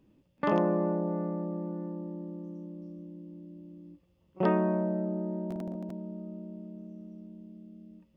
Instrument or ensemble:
electric guitar